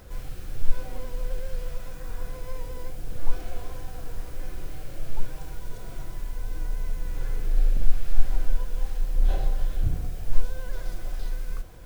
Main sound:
mosquito